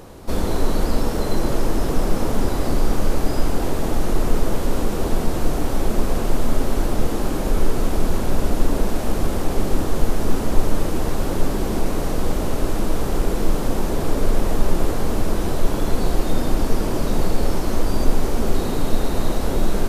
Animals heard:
Winter Wren